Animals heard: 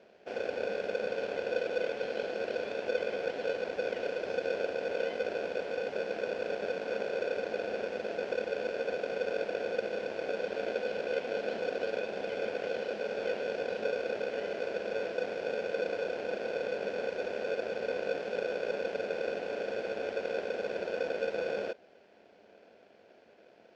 Black-throated Green Warbler, Hairy Woodpecker, Purple Finch